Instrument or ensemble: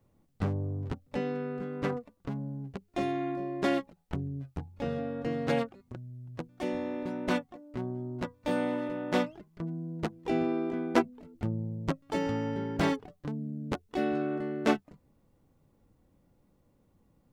acoustic guitar